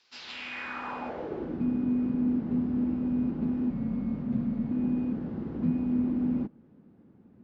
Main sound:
slide rail